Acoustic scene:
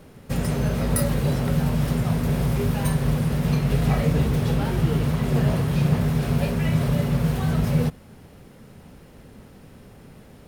restaurant